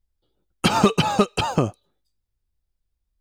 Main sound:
cough